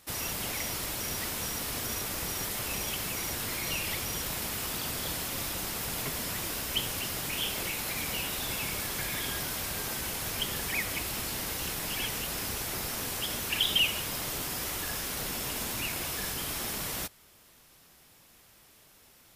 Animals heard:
Common Bulbul